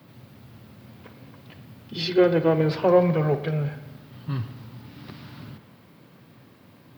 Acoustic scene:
car